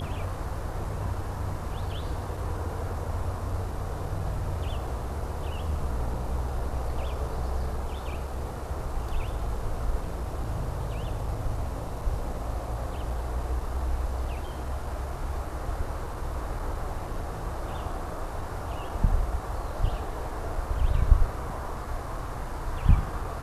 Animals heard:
Red-eyed Vireo